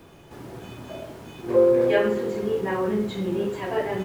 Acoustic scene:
cafe